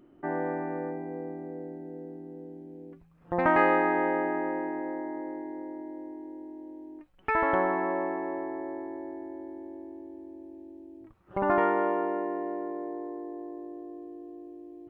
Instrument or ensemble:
electric guitar